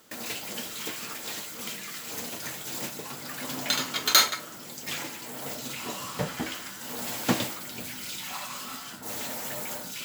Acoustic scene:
kitchen